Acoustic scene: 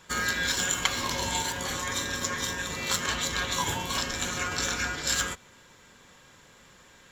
restroom